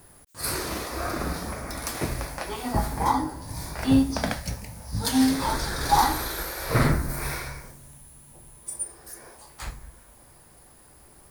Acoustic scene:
elevator